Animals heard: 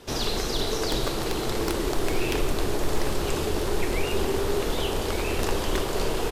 Great Crested Flycatcher, Ovenbird, Scarlet Tanager